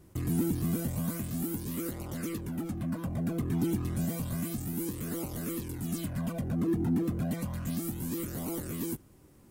The bass for one of my other files. Raw, with no reverb.
arp, trance, bass